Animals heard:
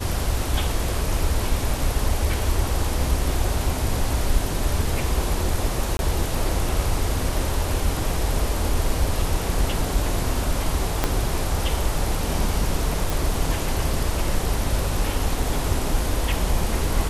Common Grackle